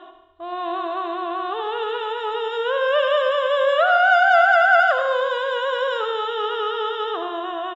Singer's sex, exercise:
female, arpeggios